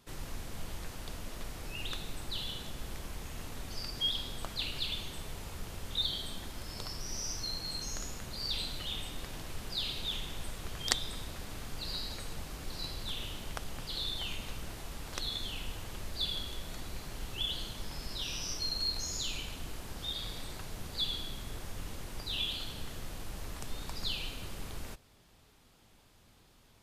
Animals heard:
Black-throated Green Warbler, Blue-headed Vireo, Hermit Thrush